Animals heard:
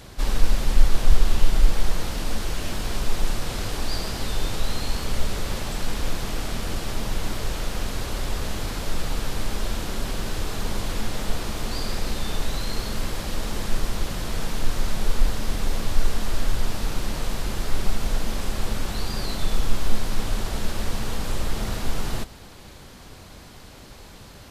Eastern Wood pewee